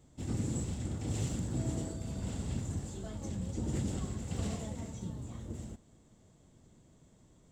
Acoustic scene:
bus